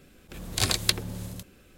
14 Volume up knob
Turning up volume knob
knob, car, Panska, Czech, volume, up